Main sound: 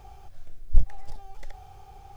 mosquito